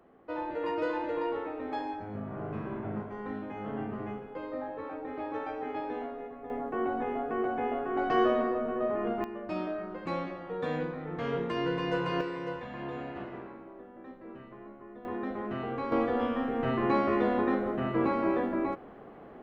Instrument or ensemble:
solo piano